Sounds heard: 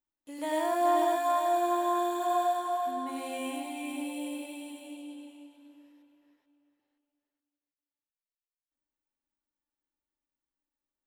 female singing, singing, human voice